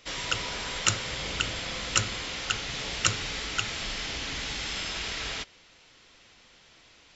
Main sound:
valve